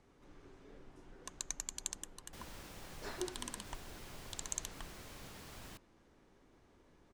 Shooting and winding a Robot Star II Recorder camera. This is a very small camera from the 1950's. There is some background noise from the store where this was recorded.